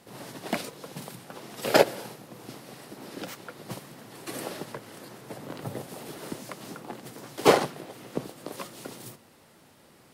Shoveling snow at a silet parking lot. Recorded with a Zoom H1.